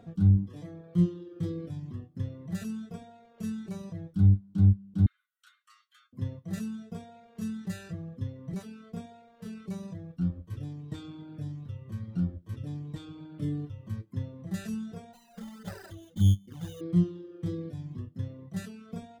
Boogie Guitar loop
The single track of one of the guitar loops that I played.
loop, Guitar, Boogie